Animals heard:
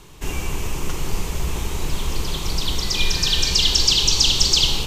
Eastern Wood pewee, Ovenbird, Red-eyed Vireo, Wood Thrush